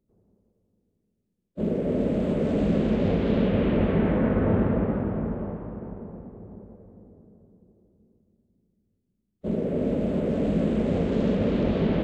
Bubbles to Noise #6
A transition from a "bubbly" sound to noise, with a big reverb. Created using Logic synth Hybrid Morph.
Transition, Noise, Hybrid-Morph, Space, Electronic, Futuristic-Machines, Bubbles, Sci-fi